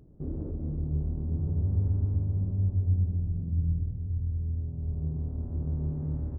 the evil arrives. horror ambience.
synthetic sound. synths used: novation v-station, arturia minimoog-V.
ambience, creepy, fear, horrifying, horror, monster, scary, science, thrill, thriller